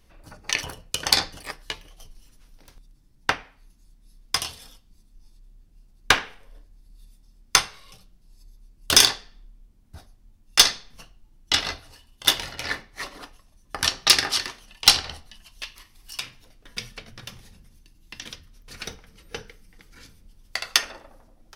Hitting two wooden spoons (Ok actually a spoon and a spatula) together.
wood, clack, kitchen, clacking, spoon, wooden, spoons, hit